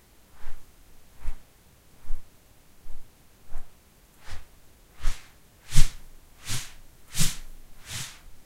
This is the raw version, I also uploaded a denoised one.
I swang a straw broom.